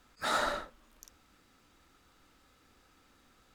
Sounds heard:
breathing, respiratory sounds